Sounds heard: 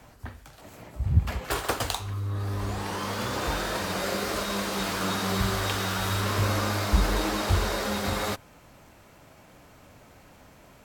footsteps, vacuum cleaner